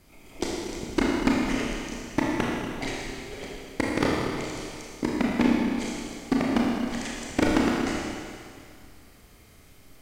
Edgar Scissorhand cuts a ordinary letter paper used for printing daily stuff at the office.
crafts, hand, home, office, tools